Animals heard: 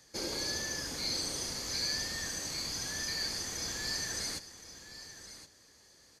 Fasciated Antshrike, unidentified bird